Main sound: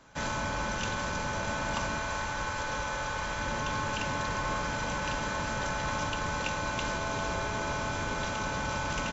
pump